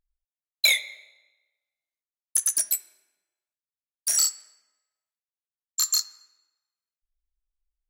Beep sequence sci fi interface
| - Description - |
Beep sequence
| - Made with - |
Sytrus - Fl Studio.
For projects or whatever I wanted.
computer, data, interface, scifi